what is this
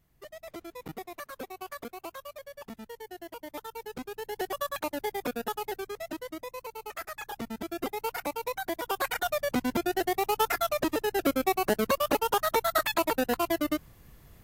Strange Loop
crazy, experimental, loop, loops, psychedelic, synth